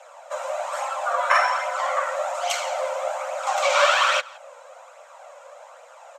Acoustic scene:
cafe